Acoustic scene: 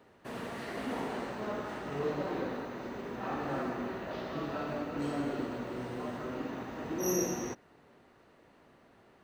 subway station